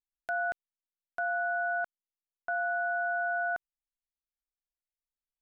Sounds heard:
telephone, alarm